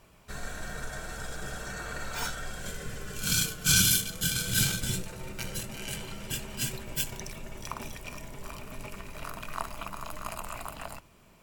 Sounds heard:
boiling, liquid